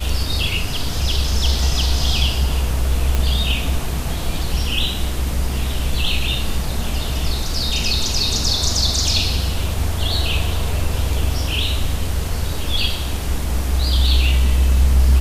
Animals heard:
Ovenbird, Red-eyed Vireo